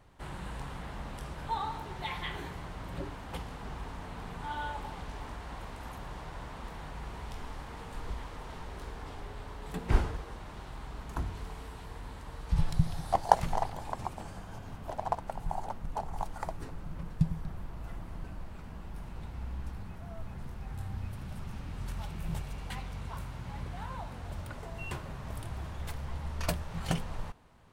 Me pissing away my entire net worth at the gas station (or duel pump, or petrol flat, depending where you are). I waited patiently for the bimbettes to stop chirping about nonsense but caught enough of them in the beginning. Forgot to put the fuel cap back on too, damn I thought this crap was easy.
automotive, car, gas-station